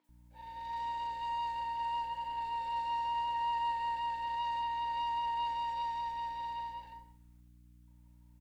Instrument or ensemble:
violin